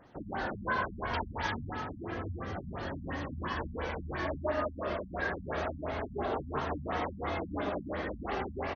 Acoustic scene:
crowded indoor